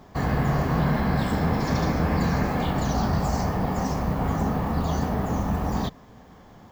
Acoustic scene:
residential area